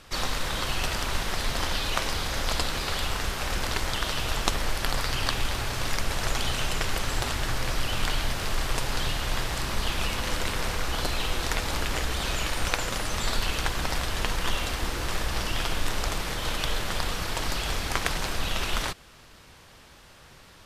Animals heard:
Blackburnian Warbler, Ovenbird, Red-eyed Vireo